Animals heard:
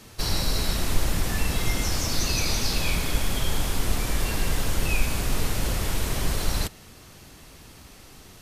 Chestnut-sided Warbler, Pine Warbler, Tufted Titmouse, Wood Thrush